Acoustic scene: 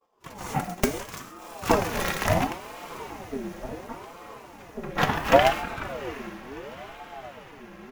kitchen